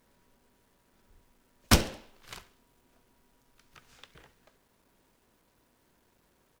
popping paper bag
For whatever reason, I decided to blow into a paper bag and pop it in my apartment. May be of some use to the mentally ill.
Recorded with a Rode NTG-2 shotgun microphone and a M-Audio MobilePre USB audio interface.
how, sack, pop, bag, annoy, neighbors, loud, fast-food, popping, paper